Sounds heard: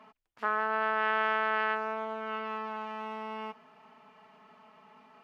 trumpet, brass instrument, musical instrument, music